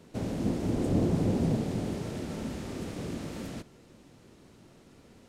Not very exciting, a thunderstorm in the distance, record in Hanover / Germany in July 2008, using an AudioTechnica microphone AT835ST, a Beachtek preamp and an iriver ihp-120.